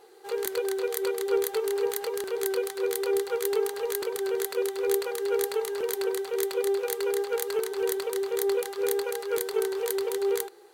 5 hologram game
Hologram game for kids
hologram, s, sfx, future, science-fiction, game, sound